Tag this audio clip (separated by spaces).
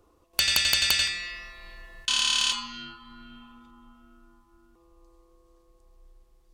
fragments lumps music movie melody bits toolbox